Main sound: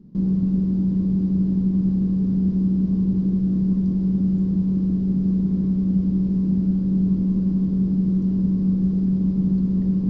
pump